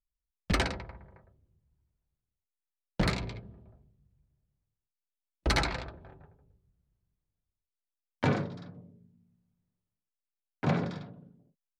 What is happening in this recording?
Foley Impact Metal Long Mono
Impact on Metal, moderate (x8) // Important/long (x3) // Important/short (x4).
Gear: AKG C411